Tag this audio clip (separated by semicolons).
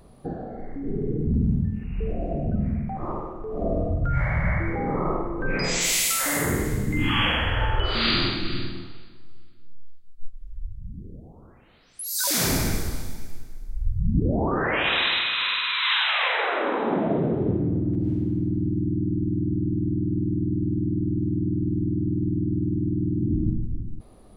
sci; alien